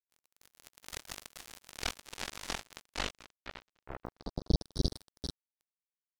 I took a random image I made based off of a cool pattern, edited it to have random dots and lines in certain places and put it into the VirtualANS. It sounds like some crazy alien technology doing its job.